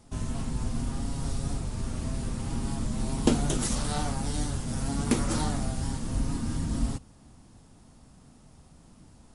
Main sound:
insect buzz